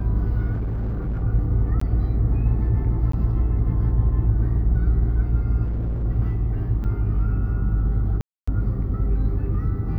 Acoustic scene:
car